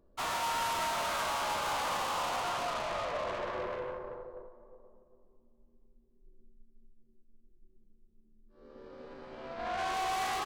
Tortured distorted scream
Just your typical scream of pure evil from the depths of Hell. Mix it in far into the background of a scary movie to give the audience a subtle feeling of unease, or at full volume for a truly horrific effect.
fear, disturbing, horror, spooky, hell, sinister, nightmare, evil